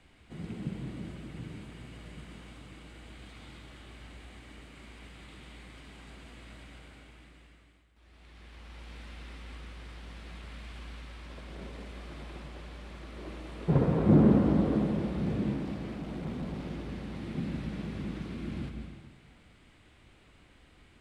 Thunderclaps from a violent thunderstorm.
1:18 - Recorded Spring of 1989 - Danbury CT - EV635 to Tascam Portastudio.